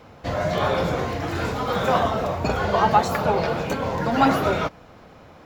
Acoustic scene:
restaurant